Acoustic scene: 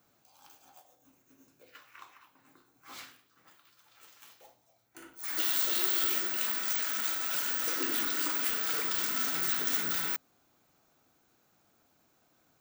restroom